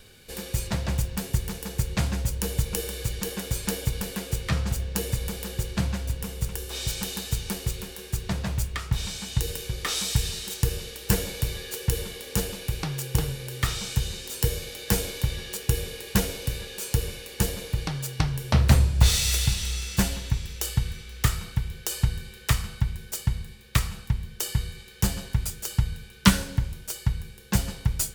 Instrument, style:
drum kit, latin